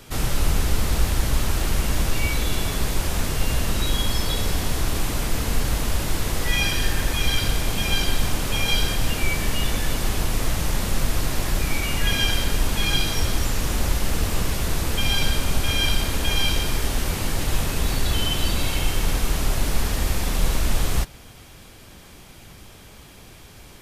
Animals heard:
Blue Jay, Hermit Thrush, Wood Thrush